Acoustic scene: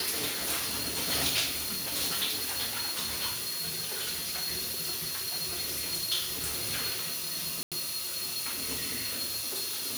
restroom